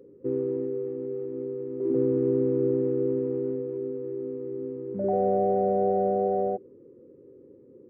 Summer Love Tyler "Flower" Synth Keys - 80bpm - C
synth, chill, summer, ambient, progression, loop, hip-hop, keys, tyler-the-creator, tyler, trap, fun